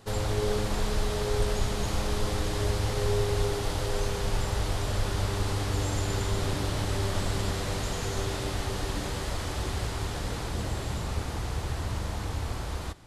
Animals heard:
Black-capped Chickadee